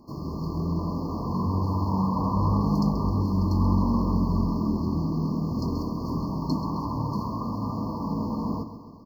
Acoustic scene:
street